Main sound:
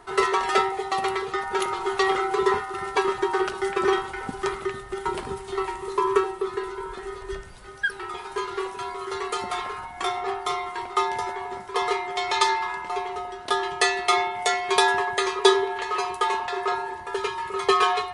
cowbell